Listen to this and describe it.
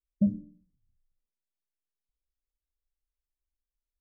fat snare of god 012
This is a realistic snare I've made mixing various sounds. This time it sounds fatter